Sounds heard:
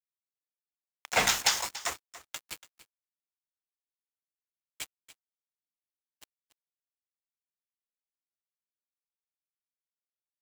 window open close